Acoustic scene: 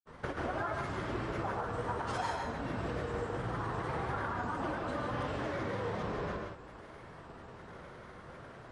crowded indoor